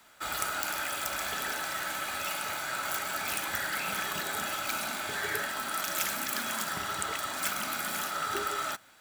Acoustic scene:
restroom